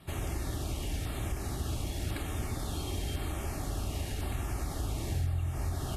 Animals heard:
Black-capped Chickadee